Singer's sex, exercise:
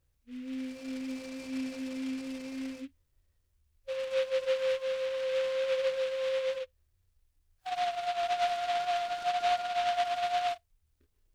female, long tones